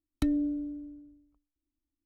a sanza (or kalimba) multisampled